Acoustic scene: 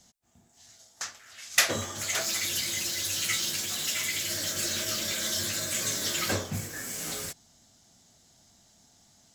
restroom